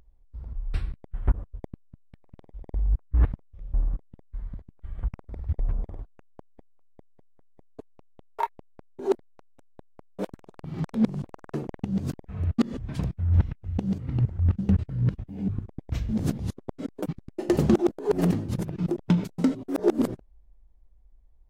granulated beat ran through rhythm machine